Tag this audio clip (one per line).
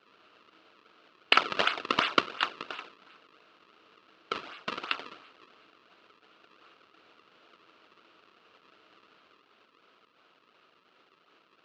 drop
plate
rice